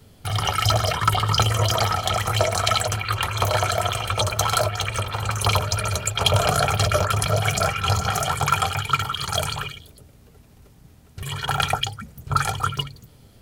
By request.
Water poured into a plastic half-gallon (about 2L) container.
AKG condenser microphone M-Audio Delta AP